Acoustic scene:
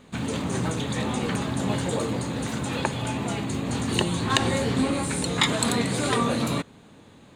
crowded indoor